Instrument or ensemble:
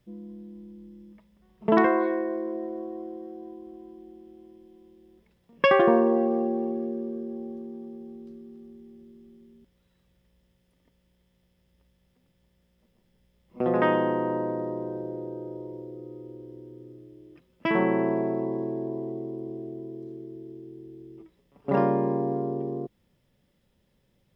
electric guitar